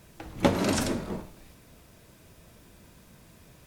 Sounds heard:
drawer open or close, domestic sounds and home sounds